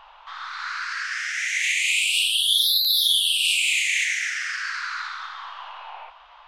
A simple square pling, processed through Guitar Rig 4. Copied, and pasted reversed in Edison. Kinda magic sound.